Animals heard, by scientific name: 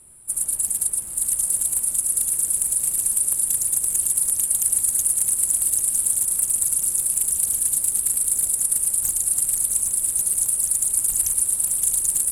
Tettigonia viridissima